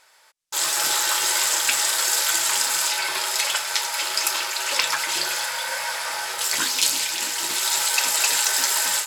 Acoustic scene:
restroom